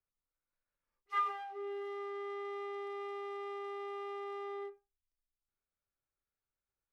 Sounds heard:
wind instrument and woodwind instrument, musical instrument, music